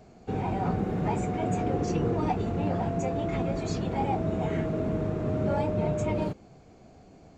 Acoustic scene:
subway